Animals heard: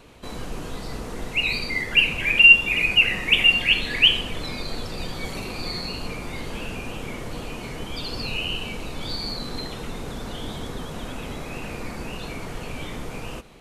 Hawaii Creeper, Red-billed Leiothrix